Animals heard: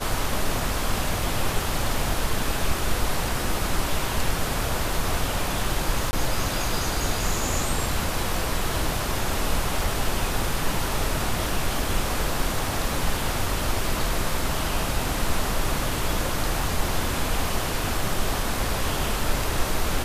Blackburnian Warbler